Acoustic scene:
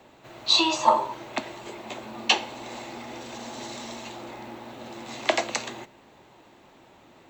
elevator